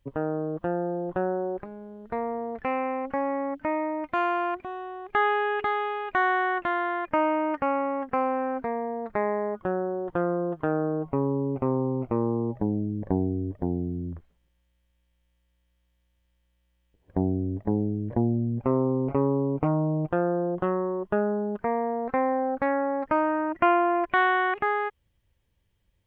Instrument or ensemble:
electric guitar